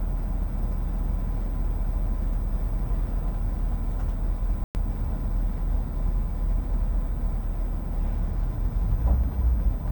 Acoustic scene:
bus